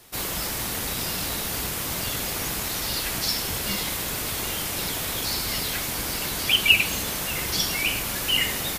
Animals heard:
African Paradise-Flycatcher, Common Bulbul